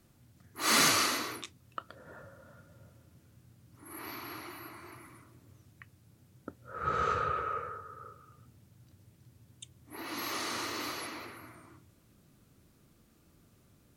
Male Breathing Exhale Grunts
Studio recording of a male breathing, in/out, grunting, lightly to heavily
Air, Breathing, Exhale, expiration, foley, Grunts, Human, Inspiration, inspirations, Male, Souffle, Studio